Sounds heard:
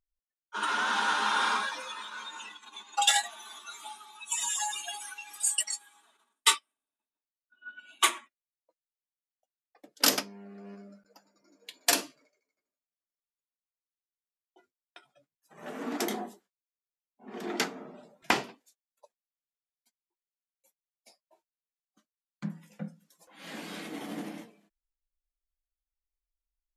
coffee machine, wardrobe drawer open close